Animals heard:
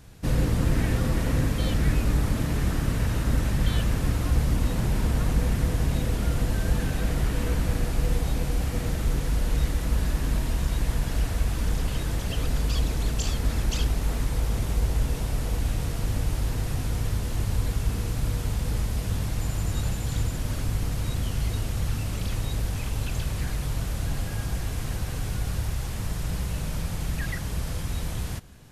White-browed Sparrow-Weaver